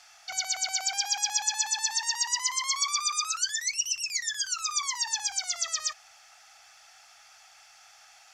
Sound effects created with Korg's Monotron ribbon synth, for custom dynamics and sound design.
Recorded through a Yamaha MG124cx to an Mbox.
Ableton Live